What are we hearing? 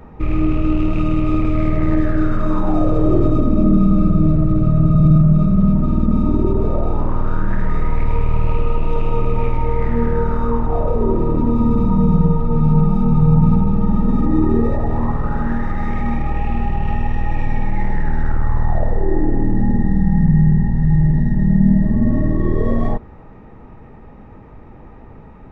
a kind of pad or drone, texture... I don't know.... close your eyes and travel through space!
4 Synthesizers used... subtractive synthesis, fm synthesis, some effects....